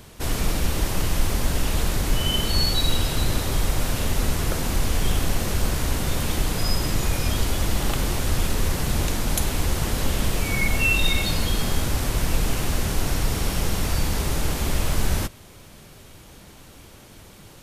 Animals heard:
Black-throated Green Warbler, Hermit Thrush